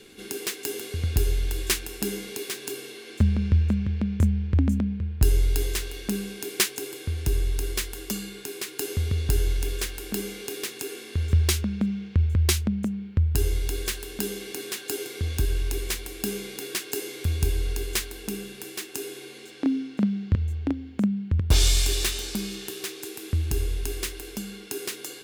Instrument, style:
drum kit, latin